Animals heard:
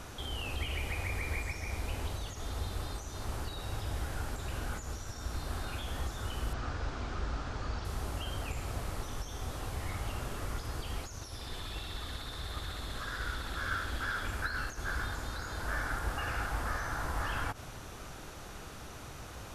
American Crow, Black-capped Chickadee, Gray Catbird, Hairy Woodpecker, Northern Cardinal